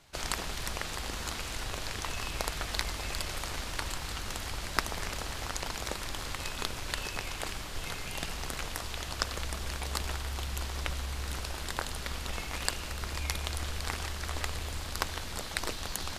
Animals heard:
American Robin, Ovenbird